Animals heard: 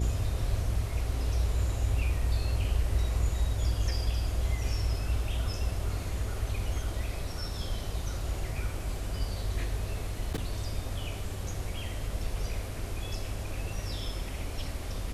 Gray Catbird, Red-winged Blackbird